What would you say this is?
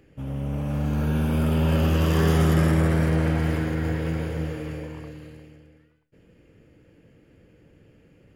snowmobile pass by medium speed
snowmobile, pass, by